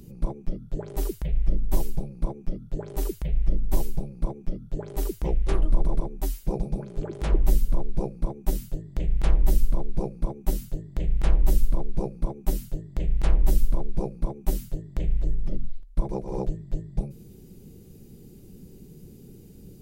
I created this vocal percussion loop using my voice, Hydrogen, and Audacity.